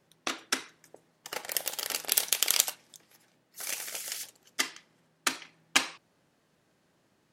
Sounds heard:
domestic sounds and home sounds